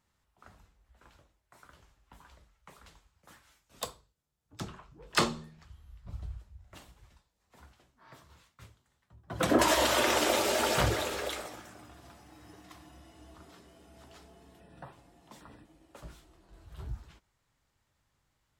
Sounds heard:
door open close, footsteps, light switch, toilet flushing